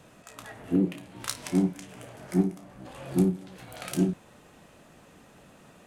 the sound of a zambomba recorded with minidisc in a popular mallorquí day conmemoration in Plça del diamant, Barcelona.
A blaze sound is audible so.
minidic, recorded, sound, zambombas